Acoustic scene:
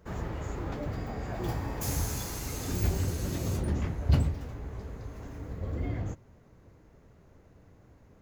bus